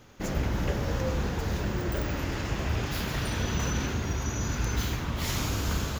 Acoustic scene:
residential area